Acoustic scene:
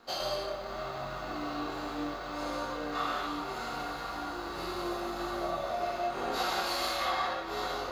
cafe